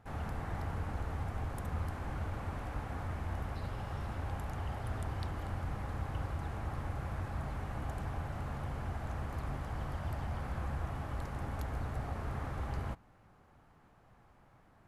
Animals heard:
American Robin, Red-winged Blackbird